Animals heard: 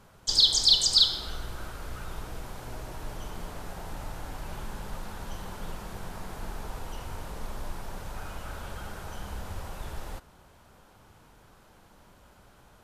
American Crow, Ovenbird, Rose-breasted Grosbeak